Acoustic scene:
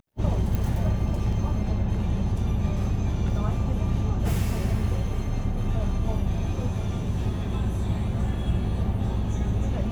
bus